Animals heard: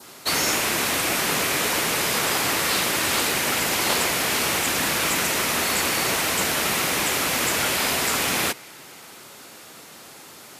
Black-throated Green Warbler